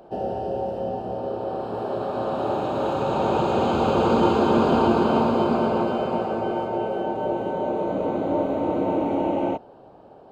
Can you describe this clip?
sons modificados 3
nature chicken resonator time-stretch pitch-shift sound-processing sound-effect
chicken, nature, pitch-shift, resonator, sound-effect, sound-processing, time-stretch